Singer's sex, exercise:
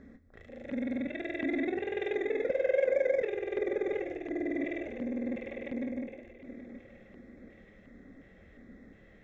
female, arpeggios